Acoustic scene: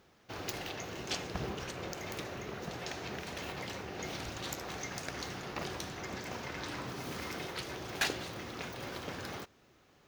residential area